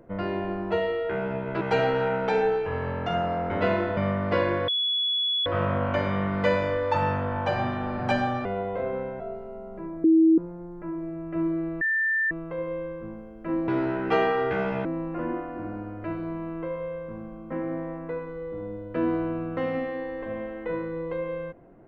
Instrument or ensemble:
solo piano